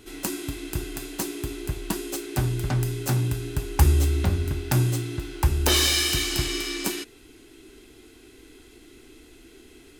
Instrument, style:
drum kit, latin